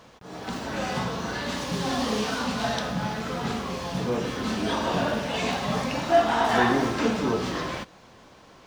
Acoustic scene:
cafe